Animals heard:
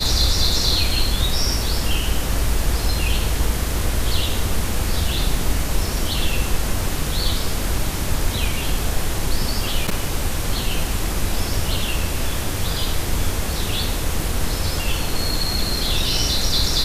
Black-throated Green Warbler, Ovenbird, Red-eyed Vireo